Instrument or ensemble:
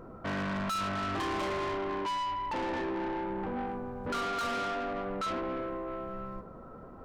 solo piano